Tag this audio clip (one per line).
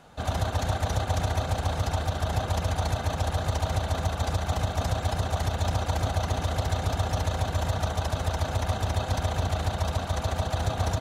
vehicle
motor
van
type2
revving
volkswagen
throttle
car
start
engine